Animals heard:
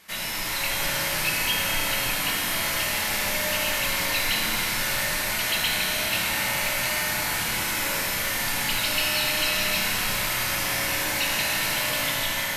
Gray-crowned Rosy-Finch, White-crowned Sparrow